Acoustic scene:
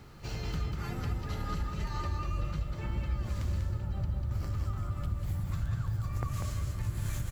car